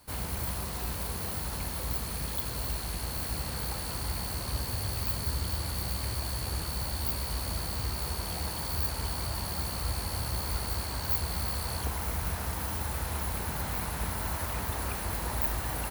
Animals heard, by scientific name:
Pteronemobius lineolatus